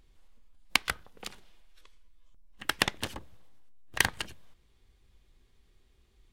Stapling papers with a medium sized manual stapler. Multiple takes, slow and fast ones.
Recorded with a RØDE Videomic from close range.
Processed slightly for lower noise.
environmental-sounds-research, office, stapler